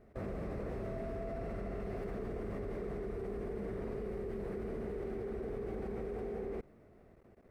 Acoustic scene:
subway